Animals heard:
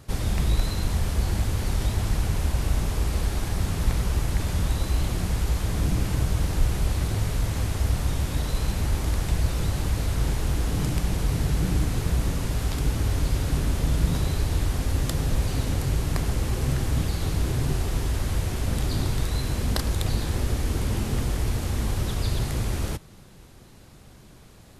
American Goldfinch, Eastern Wood-Pewee